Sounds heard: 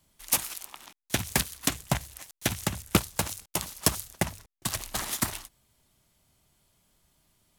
run